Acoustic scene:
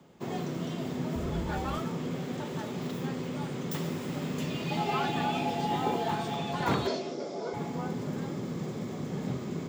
subway